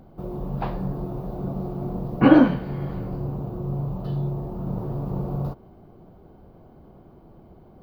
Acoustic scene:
elevator